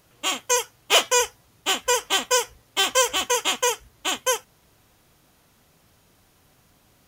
Squishy toy sound
A sound of a toy that can be squished many times
This sound should be funny for you
funny, squish, toy